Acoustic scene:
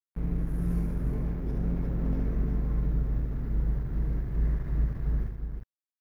car